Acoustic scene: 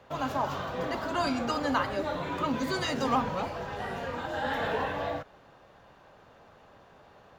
crowded indoor